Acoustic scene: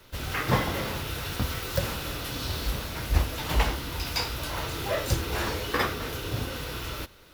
restaurant